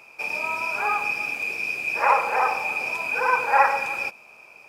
night dogs medina marrakesh
This recording was made in Medina, Marrakesh in February 2014.